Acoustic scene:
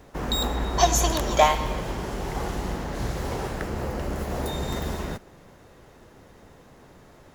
subway station